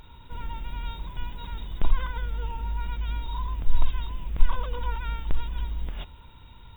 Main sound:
mosquito